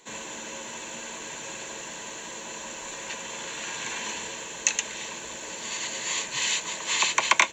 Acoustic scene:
car